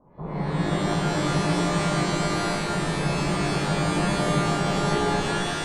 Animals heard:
Ovenbird